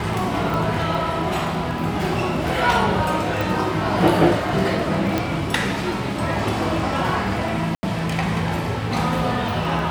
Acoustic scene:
restaurant